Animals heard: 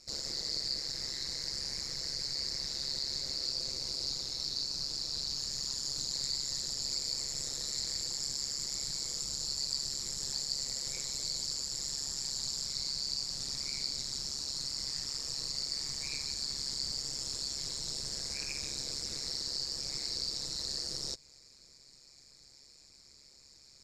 Cinnamon-throated Woodcreeper, Hauxwell's Thrush, Spot-winged Antshrike